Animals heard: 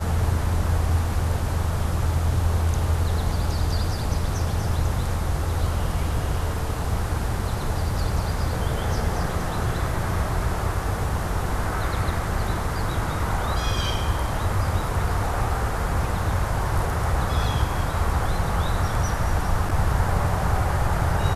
American Goldfinch, Blue Jay